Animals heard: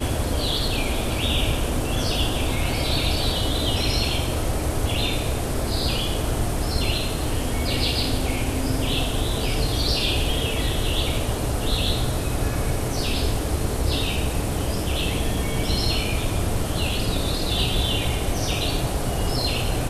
Red-eyed Vireo, Veery